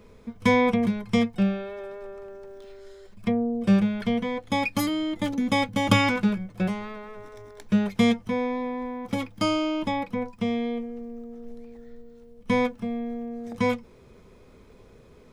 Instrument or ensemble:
acoustic guitar